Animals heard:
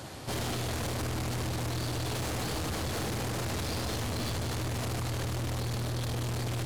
American Goldfinch